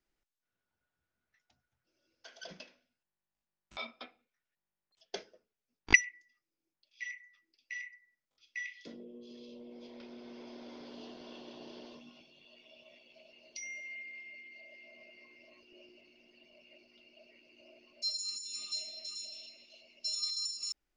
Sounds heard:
bell ringing, cutlery dishes, microwave, phone ringing